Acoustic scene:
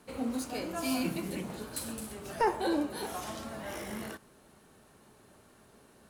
cafe